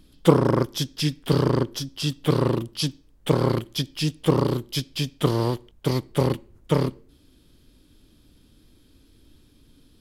Beat Box Fail Loop 60 BPM
mouth, beats, beat-box, beat, beatbox, improv, dare-19